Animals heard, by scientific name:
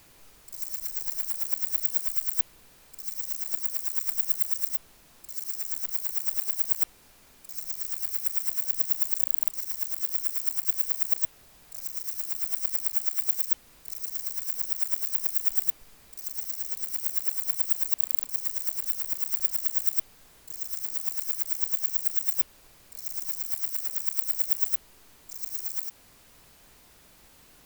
Parnassiana coracis